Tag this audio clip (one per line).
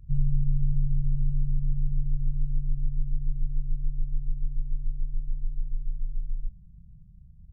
soft
pd
bell
smooth